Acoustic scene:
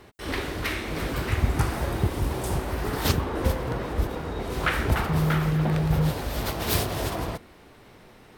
subway station